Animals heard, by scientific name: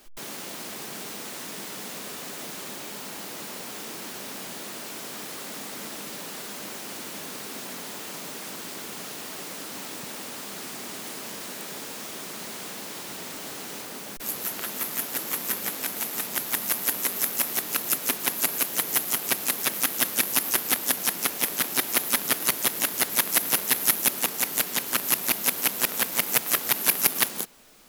Gomphocerus sibiricus